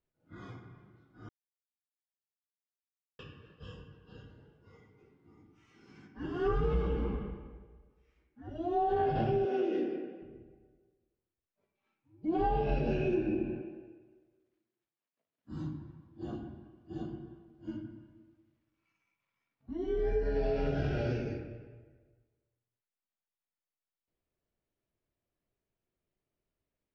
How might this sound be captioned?
FP Monster
Breathing, grunting, roaring of a monster. Voice through long plastic pipe.
cartoon, roars